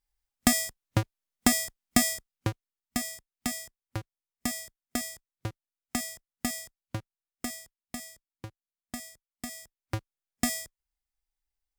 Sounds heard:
keyboard (musical), musical instrument, music